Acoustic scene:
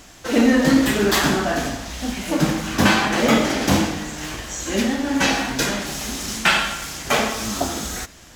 crowded indoor